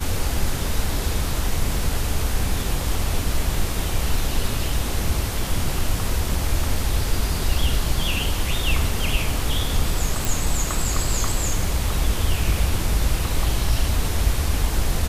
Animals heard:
Black-and-white Warbler, Ovenbird, Scarlet Tanager, Veery